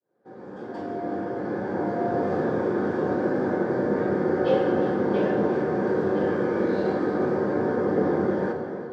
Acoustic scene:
subway